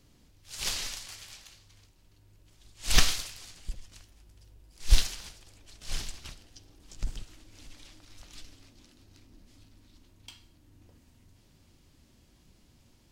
HOT SIGNAL.Leaf sounds I recorded with an AKG c3000. With background noise, but not really noticeable when played at lower levels.When soft (try that), the sounds are pretty subtle.
shrubbery, noise, bush, bushes